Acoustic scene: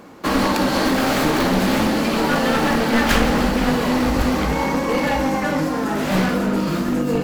cafe